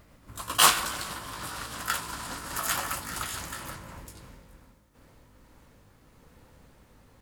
ice fall 01
An icicle breaks loose and falls two stories and smashes on frozen ice.
stereo, recorded using an M-Box Micro II recorder with the standard "T" mic.